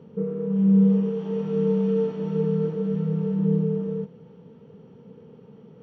Could be a calm scene before an ambush, before a big revolt, or a stealth level of a game.
Heavily processed and slowed down flute from JamieWilson1112, at various pitch to multiply the layers:
And processed bongo samples from the pack of KJose: